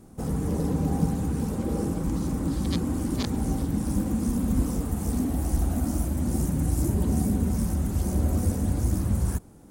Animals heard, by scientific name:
Chorthippus mollis